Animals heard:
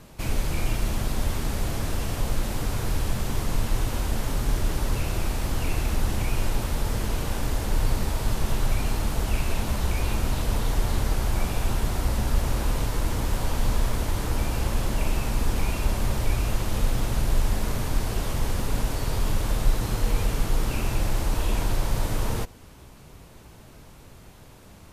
American Robin, Eastern Wood pewee, Ovenbird